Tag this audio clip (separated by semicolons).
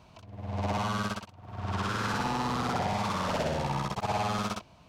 granular; loop; synthesis; jillys